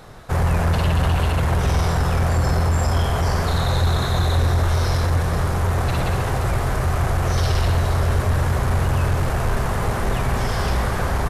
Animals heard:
Baltimore Oriole, Gray Catbird, Song Sparrow